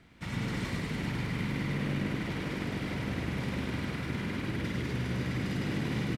Construction site sounds COMPRESSOR
Sounds of the construction site. Compressing the ground for the concrete.
ground, building, hammer, work, construction, compressor, compressing, field-recording, hammering, constructing, street, gravel, builder, site